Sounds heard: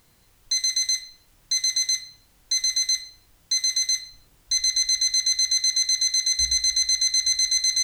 alarm